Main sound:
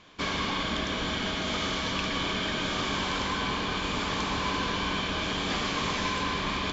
pump